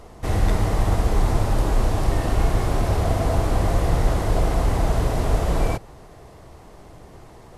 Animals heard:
Wood Thrush